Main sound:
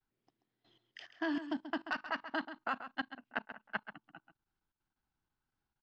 laughter